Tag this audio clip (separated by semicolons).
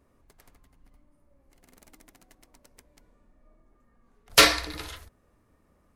Belgium; CityRings; Composition; Soundscape; Stadspoortschool